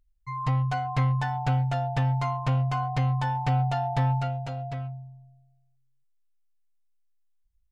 an cartoonist sound of a clock.made in ableton